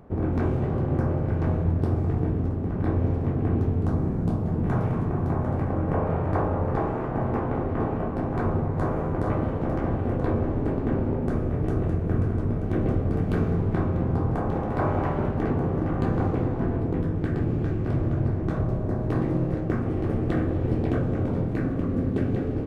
Tapping on a metal statue 01 FX GRM
Recorded on SONY PCM-D50 in Prague 8 - Palmovka.
Aleff
abstract, ambient, bronze, drum, field-recorging, fx, groovy, improvised, INA-GRM, industrial, metal, soundscape, statue, tapping